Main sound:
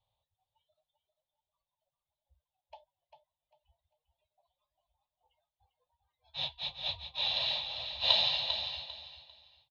sniff